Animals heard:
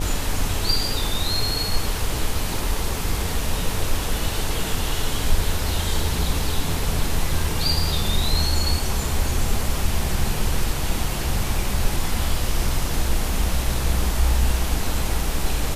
Blackburnian Warbler, Eastern Wood pewee, Ovenbird